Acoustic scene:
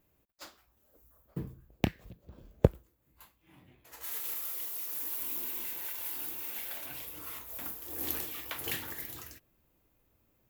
restroom